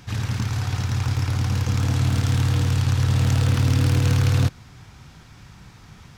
Harley Davidson XLCH 1974 3
Harley Davidson XLCH 1974, 1000 cc, during riding recorded with Røde NTG3 and Zoom H4n. Recording: August 2019, Belgium, Europe.
1974, XLCH, Motorcycle, Motorbike, Belgium, Harley-Davidson